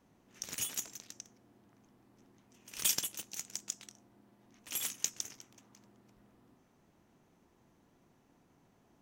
Key Rattle: Metal clanging. Recorded with the WinCret microphone forthe purpose of being used in games.